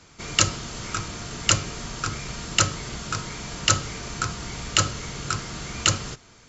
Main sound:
valve